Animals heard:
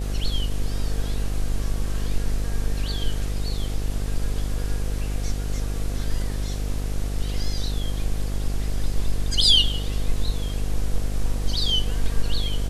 Hawaii Amakihi